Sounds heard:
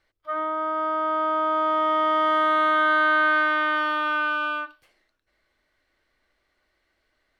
wind instrument and woodwind instrument, musical instrument, music